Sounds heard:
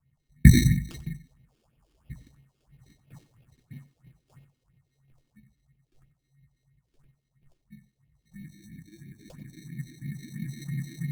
door open close, footsteps, microwave